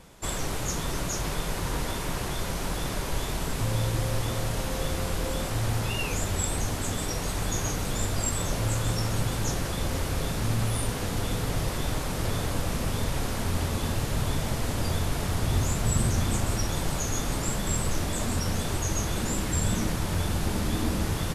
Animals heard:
Black-chested Jay, Chestnut-capped Brushfinch